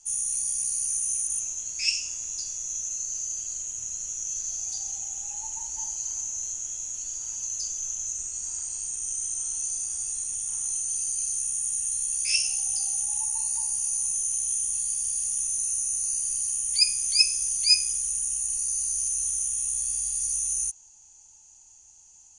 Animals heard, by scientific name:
Dendropsophus minutus, Dendropsophus nanus